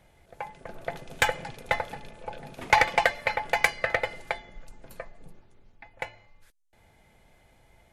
This sound is when someone finds a book and turns a wheel for moving the shelves.
library, campus-upf